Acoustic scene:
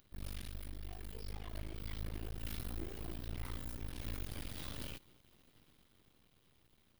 bus